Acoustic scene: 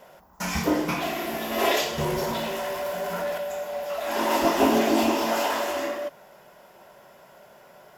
restroom